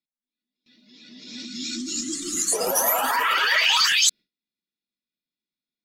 A couple of synthesizer noises mixed, delayed and then reversed to give a bizarre rising sweep.